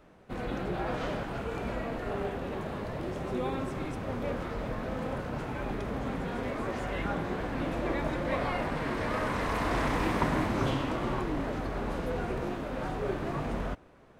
Ambience recording of the Rotenturmstraße in Vienna, Austria. Cars and bikes drive by and people are walking around and talking.
Recorded with the Zoom H4n.